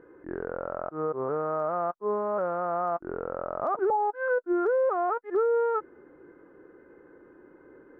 Quarreling old couple
.....but he would not take the garbage out. Done years ago with the first version of Reason´s Subtractor - Singing Synth. Imitation of a quarreling couple.
singing, synth, reason